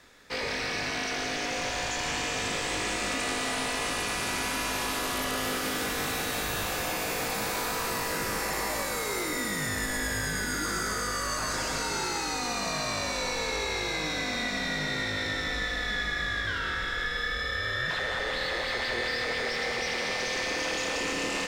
gravitational oscillator
digital, drone, droning, electronic, feedback, modular, noise, noisy, synth, synthesizer